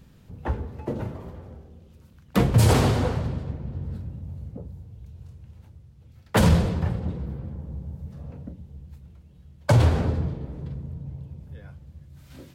throwing stuff in dumpster sounds like gunshots
I tossed some stuff in an empty dumpster-- it echoed and sounded like gunshots